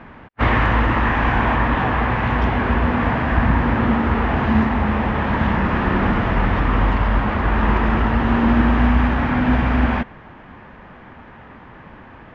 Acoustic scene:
street